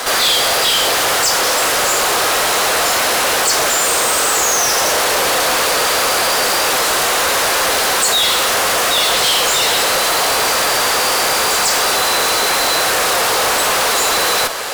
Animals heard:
Boat-billed Flycatcher, Rufous-tailed Hummingbird